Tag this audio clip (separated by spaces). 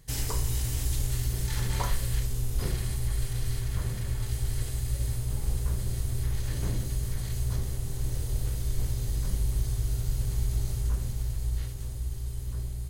toilet flushing trident caroma